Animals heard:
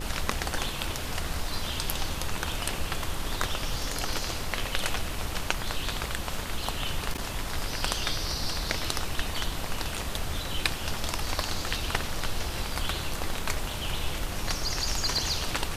Chestnut-sided Warbler, Red-eyed Vireo